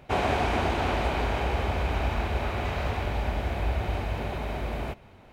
S-Bahn Berlin - Train arrives at station, waits, departs, perspective from the street below
S-Bahn train arrives at station (built on an elevated train track), waits and departs prespective from the street below.
announcement, arrival, arrive, arriving, Berlin, depart, departing, departure, platform, rail, railway, railway-station, S-Bahn, train, trains, train-station